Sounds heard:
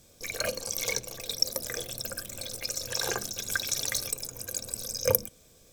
water tap and faucet, water, domestic sounds and home sounds